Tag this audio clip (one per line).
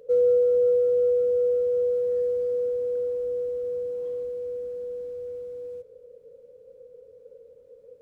bong
ping
bell-tone
ding
bell-set
bells
bell
dong